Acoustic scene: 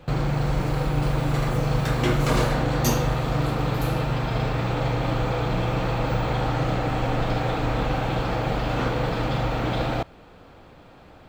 elevator